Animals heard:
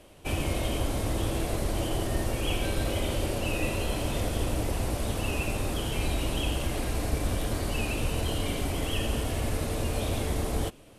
American Robin, Wood Thrush